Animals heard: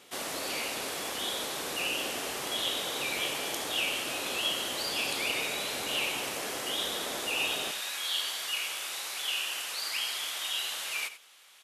Eastern Wood-Pewee, unidentified bird